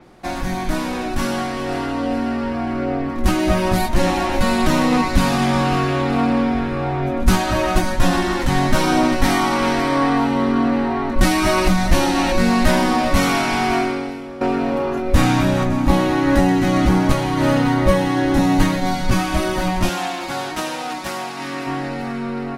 12 String Waves
A short melody with chords on a 12 string acoustic guitar.
12, Acoustic, Guitar, String